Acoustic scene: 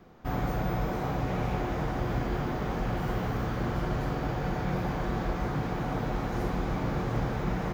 elevator